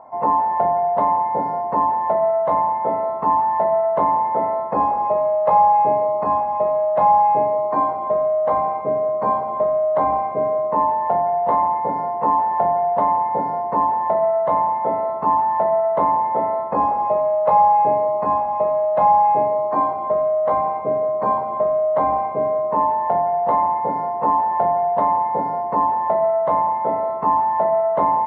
Dark loops 014 piano 80 bpm
80, 80bpm, bass, bpm, dark, loop, loops, piano